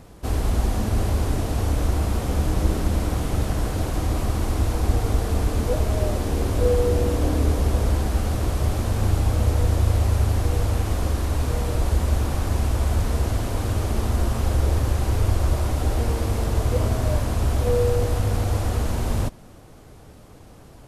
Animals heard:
Mourning Dove